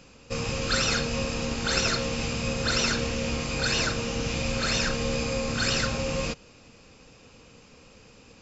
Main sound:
slide rail